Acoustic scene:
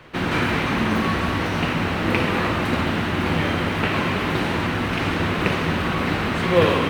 subway station